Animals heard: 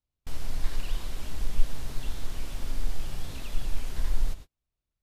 Red-eyed Vireo